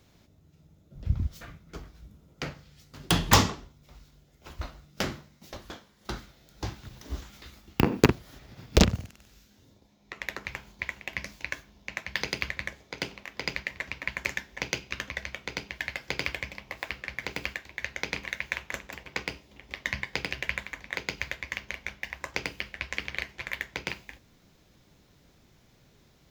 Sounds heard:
door open close, footsteps, keyboard typing